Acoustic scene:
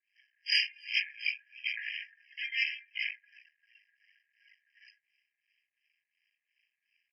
elevator